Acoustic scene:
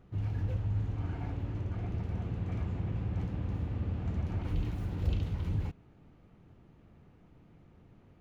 bus